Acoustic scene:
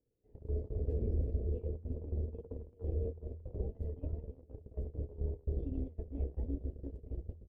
bus